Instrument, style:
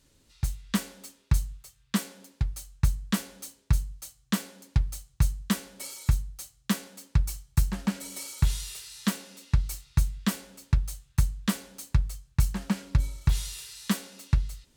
drum kit, rock